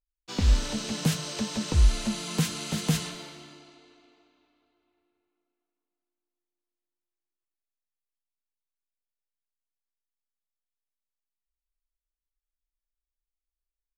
Steamy Beat
steamy, lofi, beat, percs, groovy, percussion-loop, garbage, beats, drum-loop, quantized, rubbish, lo-fi